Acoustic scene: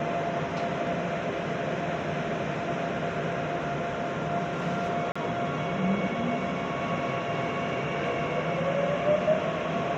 subway